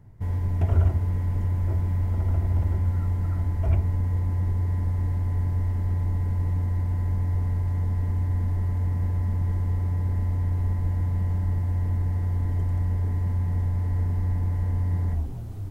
Xbox 360 Start & Stop (without start sound)
Just recorded my Xbox 360 from 2008 starting up and shutting down.
I record sounds of things, because I like their sound. Go ahead and use those.
dvd, 360, up, hdd, computer, shut, xbox360, startup, sound, spinning, start, shutdown, xbox, down, console